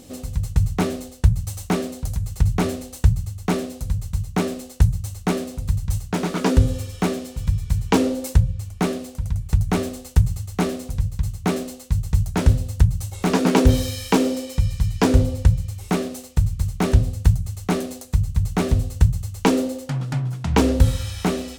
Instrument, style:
drum kit, rock